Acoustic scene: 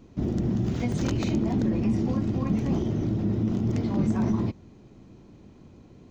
subway